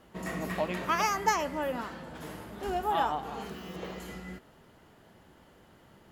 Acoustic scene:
cafe